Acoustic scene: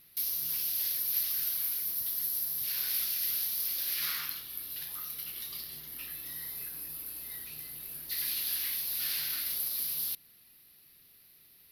restroom